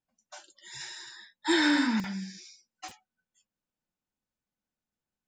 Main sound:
sigh